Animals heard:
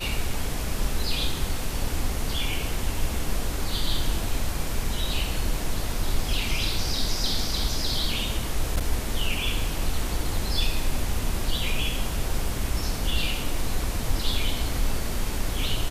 Ovenbird, Red-eyed Vireo